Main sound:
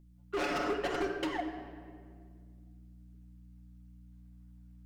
cough